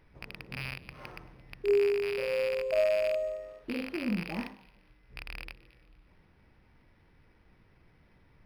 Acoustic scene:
elevator